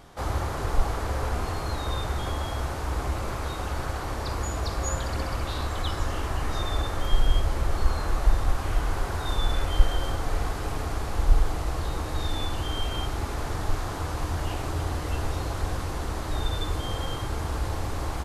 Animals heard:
Black-capped Chickadee, Song Sparrow